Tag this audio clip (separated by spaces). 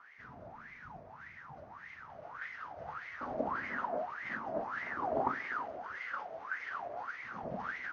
STORM THUNDER RAIN